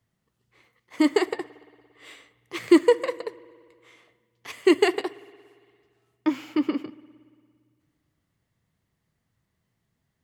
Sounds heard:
giggle, laughter, human voice